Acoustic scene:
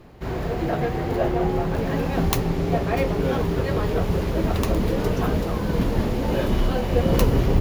bus